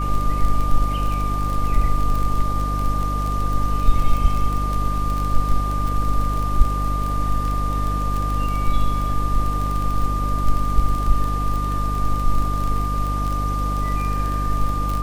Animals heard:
American Robin, Wood Thrush